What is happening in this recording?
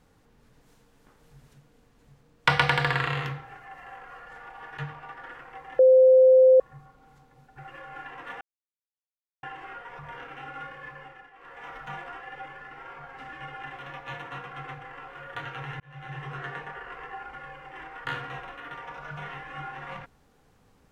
Ball on table
I recorded this for a pinball game I worked on. It's multiple sounds of a marble being dropped onto a hard table and rolling around. It's meant to simulate the sound of a pinball being put into play on a pinball table. Enjoy!
Pinball-roll, Marble, Clack, Drop, Multiple-drops, Pinball, Rolling, Multiple-rolls, Sharp, Marble-on-table, marble-bounce